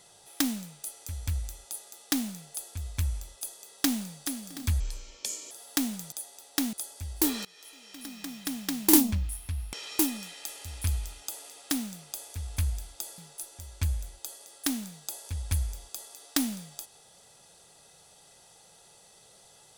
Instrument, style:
drum kit, rock